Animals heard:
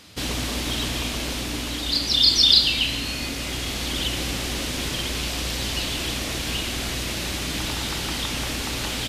Eastern Wood pewee, Hermit Thrush, Red-eyed Vireo